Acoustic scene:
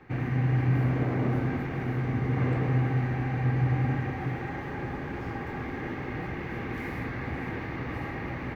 subway